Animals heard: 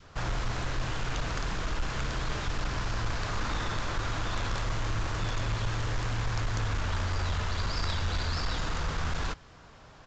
Blue Jay, Common Yellowthroat